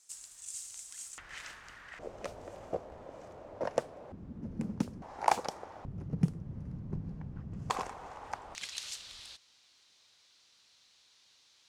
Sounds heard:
walk and footsteps